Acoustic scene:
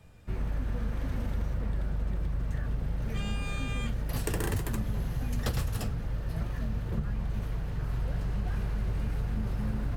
bus